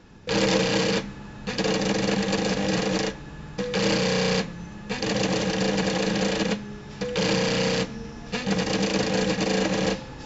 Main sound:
slide rail